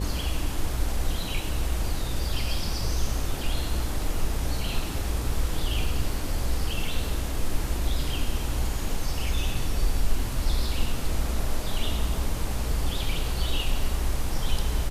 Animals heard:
Black-throated Blue Warbler, Brown Creeper, Red-eyed Vireo